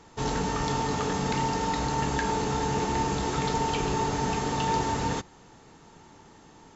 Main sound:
pump